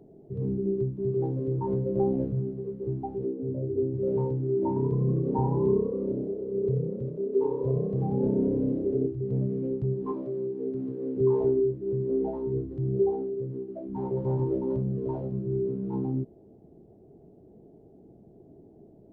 Harmonic Ambience
Stairwell noise with FL Studios Vocodex on it. I did not expect it to sound so nice and music-like.
ambiance, ambience, ambient, atmos, background, background-sound, general-noise, Harmonic, Music, room, soundesign, soundscape, tone, water